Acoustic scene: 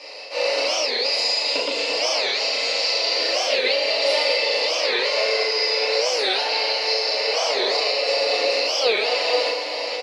subway station